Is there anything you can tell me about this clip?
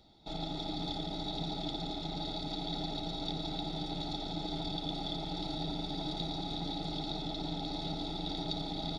Using an automotive stethoscope on an alternator.